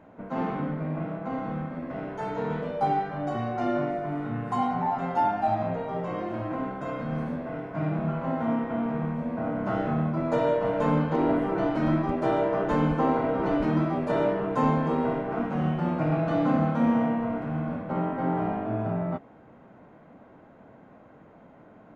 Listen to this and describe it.
Ambience,Piano,LargeHall
A grand piano being played in a large hall in london
Large-Hall, Grand-Piano, Ambience, Piano